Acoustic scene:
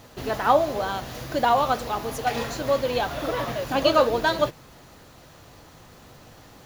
restaurant